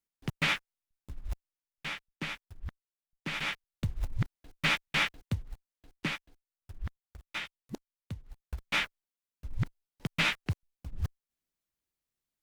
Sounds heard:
scratching (performance technique), musical instrument, music